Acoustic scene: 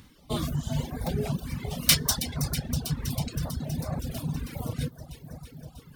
crowded indoor